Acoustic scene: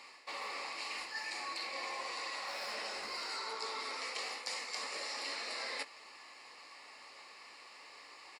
subway station